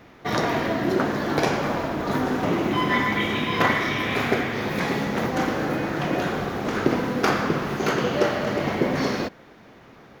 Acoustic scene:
subway station